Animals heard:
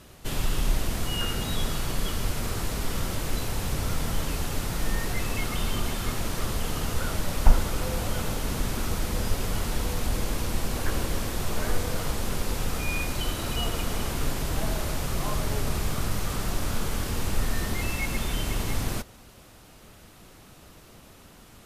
American Crow, Hermit Thrush